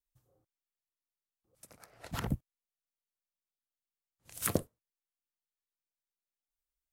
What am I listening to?
Recording of me closing a book a few times in the most detailed way i could
Recorded with Sony HDR PJ260V then edited with Audacity